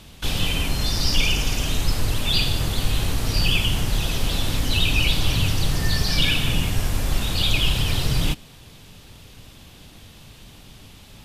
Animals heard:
Hermit Thrush, Northern Parula, Ovenbird, Red-eyed Vireo